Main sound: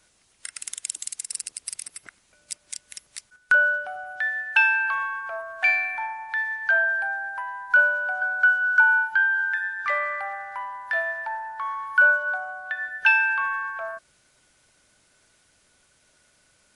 bell